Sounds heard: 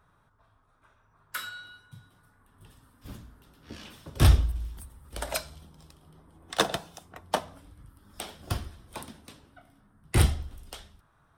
bell ringing, door open close